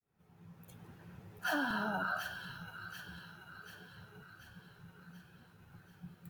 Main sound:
sigh